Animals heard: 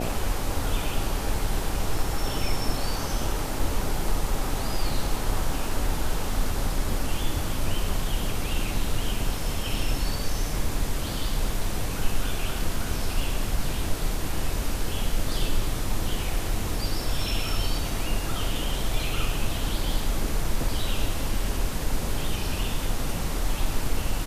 American Crow, Black-throated Green Warbler, Eastern Wood pewee, Red-eyed Vireo, Scarlet Tanager